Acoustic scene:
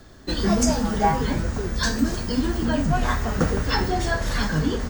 bus